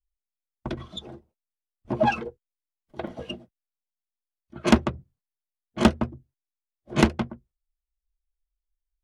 Opening (x5) and Closing (x5) a Metal Chest.
Gear: AKG C411